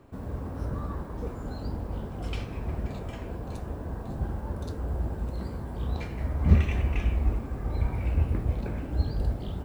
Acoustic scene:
residential area